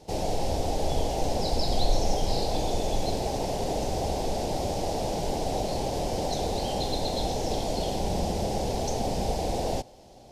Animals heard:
Fox Sparrow, MacGillivray's Warbler